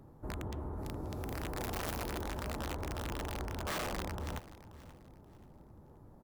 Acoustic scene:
car